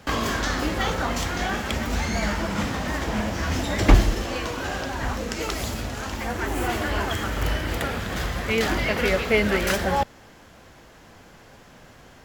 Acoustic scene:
crowded indoor